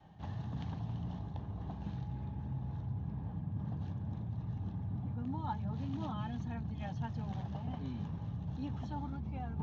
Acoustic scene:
car